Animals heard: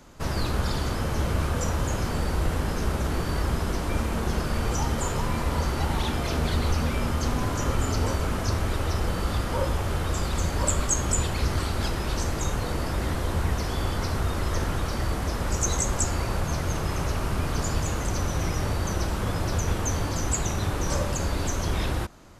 Orange-fronted Parakeet, Rufous-capped Warbler